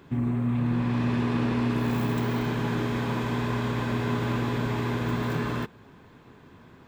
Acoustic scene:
kitchen